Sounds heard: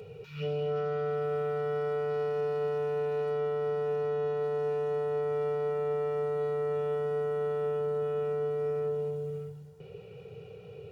wind instrument and woodwind instrument, musical instrument, music